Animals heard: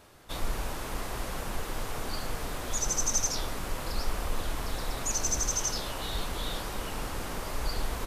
Dusky Flycatcher, Green-tailed Towhee, Mountain Chickadee